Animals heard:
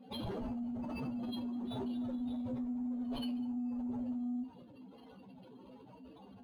Black-throated Green Warbler, Red-eyed Vireo